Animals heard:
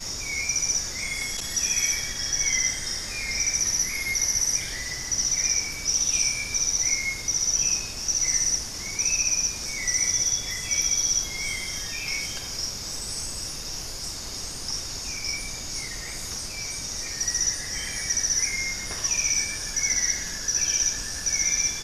Amazonian Grosbeak, Buff-throated Woodcreeper, Cinereous Tinamou, Cinnamon-throated Woodcreeper, Grayish Mourner, Scale-breasted Woodpecker, White-necked Thrush, unidentified bird